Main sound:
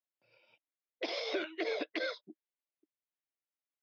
cough